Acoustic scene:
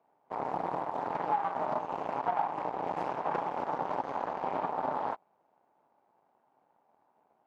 crowded indoor